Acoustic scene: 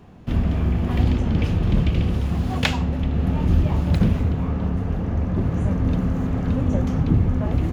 bus